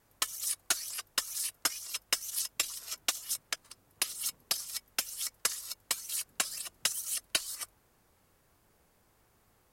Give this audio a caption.
Viikate, teroitus, liippaus / Scythe, sharpening with a hone, whetstone, spit, a close sound
Viikatteen teroitusta hiomakivellä, liipalla, välillä sylkäisy. Lähiääni. Ulko.
Paikka/Place: Suomi / Finland
Aika/Date: 1978
Exterior, Field-recording, Finland, Finnish-Broadcasting-Company, Hiomakivi, Hone, Kovasin, Liipata, Liippa, Scythe, Sharpen, Soundfx, Suomi, Tehosteet, Teroittaa, Teroitus, Viikate, Whetstone, Yle, Yleisradio